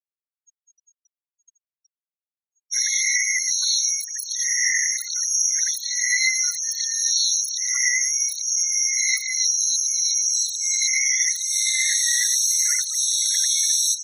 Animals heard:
Black-faced Antthrush, Buff-breasted Wren, Hauxwell's Thrush